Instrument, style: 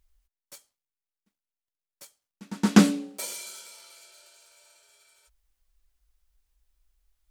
drum kit, country